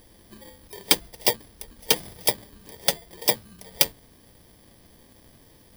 session 3 LBFR Mardoché & Melvin [7]
Here are the recordings after a hunting sounds made in all the school. Trying to find the source of the sound, the place where it was recorded...
rennes, labinquenais, sonicsnaps, france